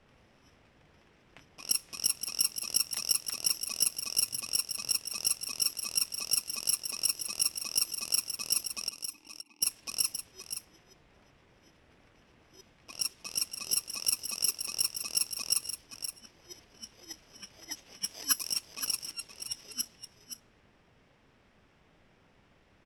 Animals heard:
Pygmy Batis, Yellow-breasted Apalis